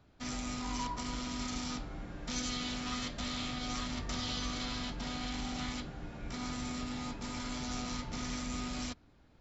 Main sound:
slide rail